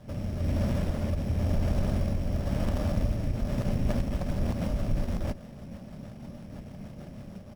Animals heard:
Eastern Phoebe